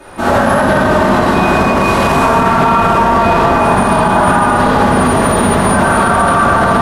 mitzvah tank on flatbush
This is a recording made in my living room of a mitzvah tank, the giant vans the Lubavichers drive around Brooklyn. They play jewish religious music out of speakers on these vans. Its a sound I always enjoyed, especially during the high holidays when there is a giant parade of them on Flatbush.
brooklyn, chant, field-recording, lubavichers